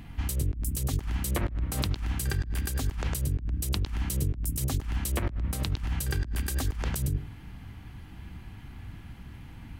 If you would like more techno loops, I can produce more
minimal-house, 126-bpm, dance, drum-loop